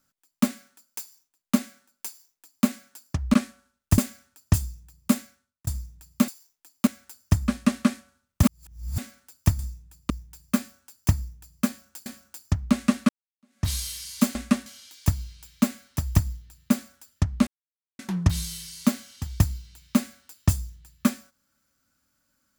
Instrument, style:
drum kit, rock